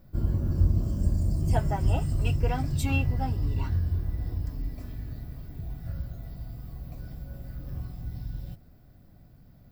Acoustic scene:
car